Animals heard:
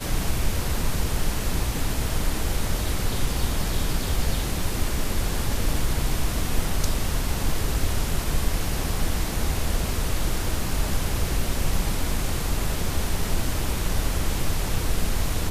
Ovenbird